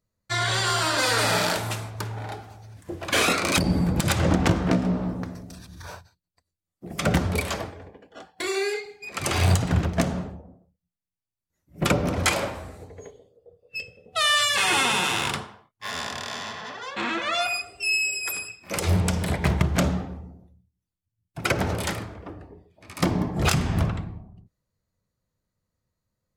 Old Spanish House Doors Open and Close
Large wooden doors opened and closed in old Spanish house near Madrid, recorded with Sony M10. Some room reverb.
scary, sony-m10, handle, creak, wooden, squeak, horror, door, open, old, close